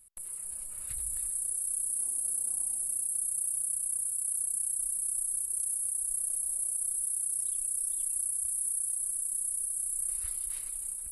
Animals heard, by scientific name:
Okanagana canescens